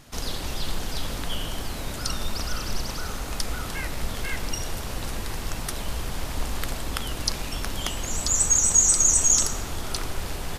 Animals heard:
American Crow, Black-and-white Warbler, Black-throated Blue Warbler, Ovenbird, Red-breasted Nuthatch, Rose-breasted Grosbeak